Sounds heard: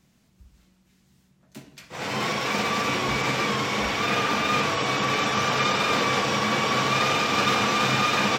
coffee machine